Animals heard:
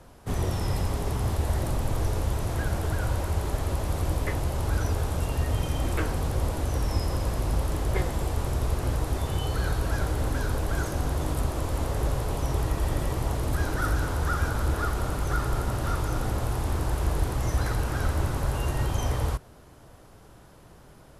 American Crow, Eastern Kingbird, Red-winged Blackbird, Wood Thrush